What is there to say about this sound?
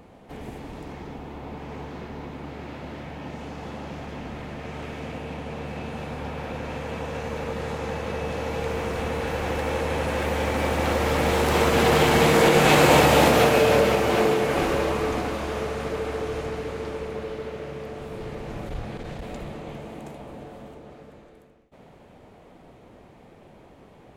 Truck-Uphill
Truck driving uphill.
Stereo recorded with Zoom H6.
Edited with Audacity.
I would love to hear your feedback and critique.
Countryside, engine, Passing, Road, Transport, Truck